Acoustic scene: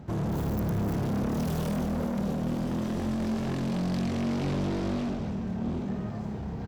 street